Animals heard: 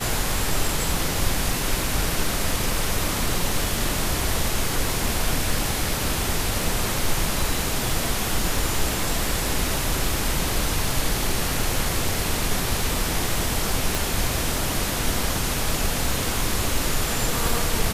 Golden-crowned Kinglet, Mountain Chickadee